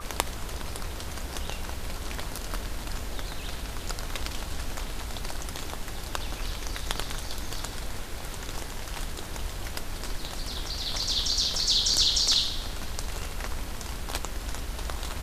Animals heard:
Ovenbird, Red-eyed Vireo